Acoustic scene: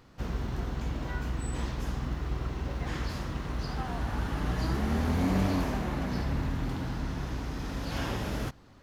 residential area